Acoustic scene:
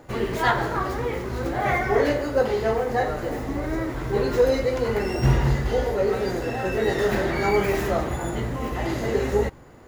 cafe